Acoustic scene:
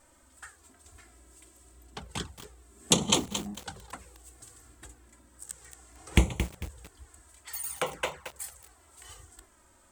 kitchen